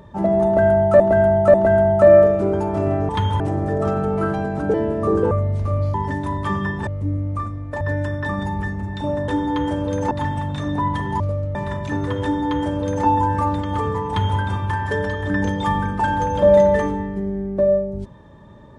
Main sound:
piano